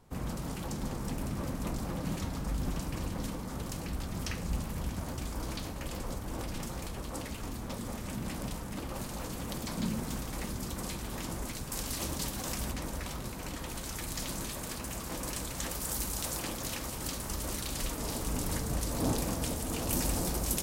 DR05 Thunderstorm
Big lightning happening in my hometown the evening of May 24th 2020. Went outside with a TASCAM DR-05 handheld recorded to try and get some thunderclaps, but unfortunately the rain and lightning were more prevalent than the thunder. Here and there I comment to myself about a particularly big flash, hoping it results in a big boom, but there aren't as many booms as I was hoping to capture in the time I had the recorder switched on.
lightning, rain, thunderstorm